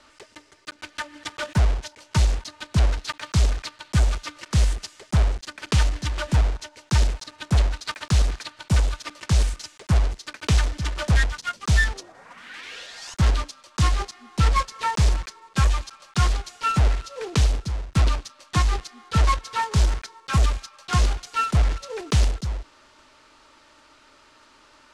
Flute mix
mix, flute, music